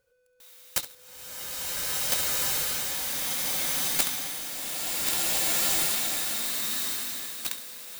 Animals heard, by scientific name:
Poecilimon superbus